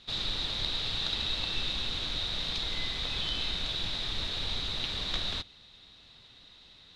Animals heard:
Hermit Thrush